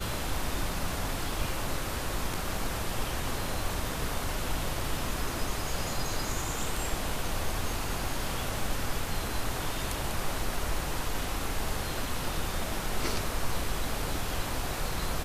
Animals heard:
Black-capped Chickadee, Blackburnian Warbler